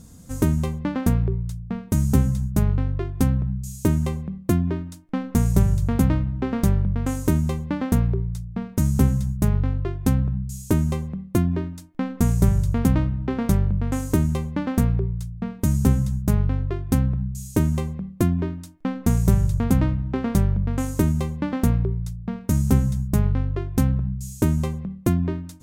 Main Theme
Main music theme for background in a video game
background-sound, Music, Theme